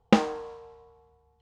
Snare sample - Chuzhbinov - Mahogony-OAK-bubinga 2
Snare_sample_-_Chuzhbinov_-_Mahogony-OAK-bubinga_2.